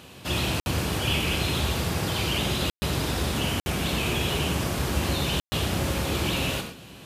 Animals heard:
Red-eyed Vireo